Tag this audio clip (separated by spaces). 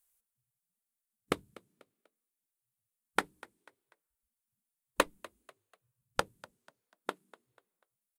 hand clap